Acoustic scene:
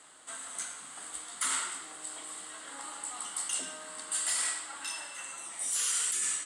cafe